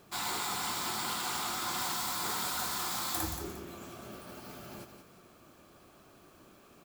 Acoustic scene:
restroom